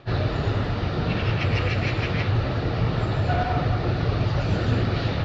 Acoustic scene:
park